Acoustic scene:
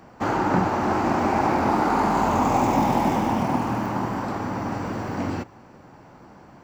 street